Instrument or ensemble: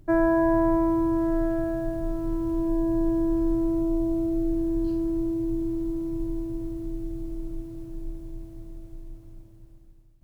grand piano